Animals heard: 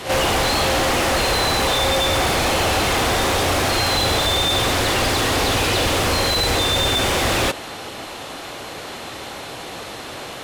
Black-capped Chickadee, Ovenbird